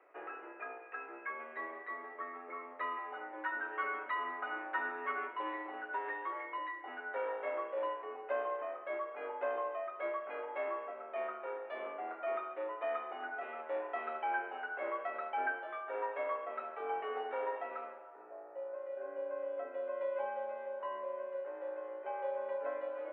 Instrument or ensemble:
solo piano